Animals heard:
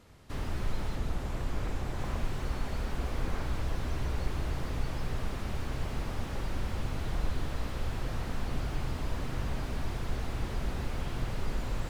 Blackburnian Warbler